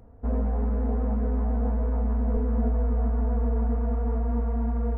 A distorted eerie drone loop. Made by playing around with lots of things in FL Studio